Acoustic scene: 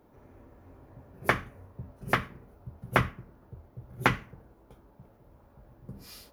kitchen